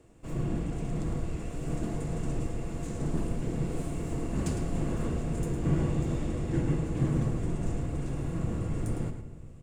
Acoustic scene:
subway